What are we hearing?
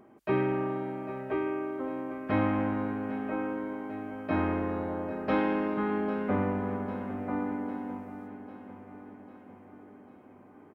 piano loop in c-minor
piano-accomplisment with left hand, to replace bass or use as intro.